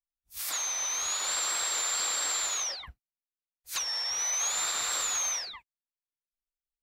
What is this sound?
Vaporizer Inhale
A vaporizer whistle, when you remove the finger from the hole to inhale the last bit of smoke. The person smoking was so nice to let me record this.
Recorded with Zoom H2. Edited with Audacity.